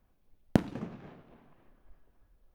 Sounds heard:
fireworks, explosion